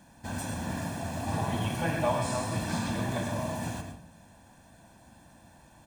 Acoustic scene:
cafe